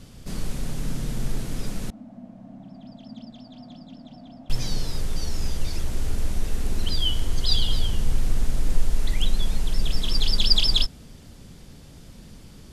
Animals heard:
Hawaii Amakihi, Palila